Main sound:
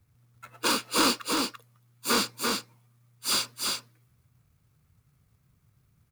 sniff